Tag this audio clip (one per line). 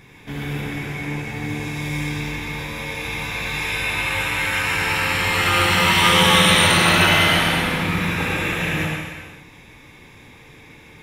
pass
snowmobiles
by
distant